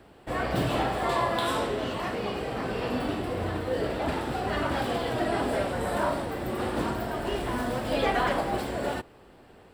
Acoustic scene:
crowded indoor